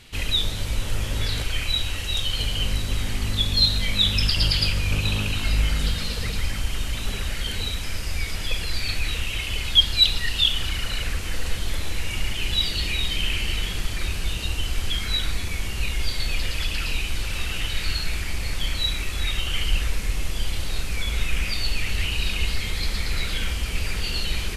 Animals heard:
Apapane, Japanese Bush Warbler